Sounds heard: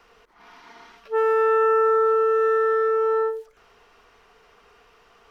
wind instrument and woodwind instrument, musical instrument, music